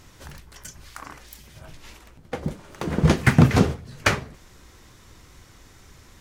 moving junk debris to open blocked apartment back door wood
junk, moving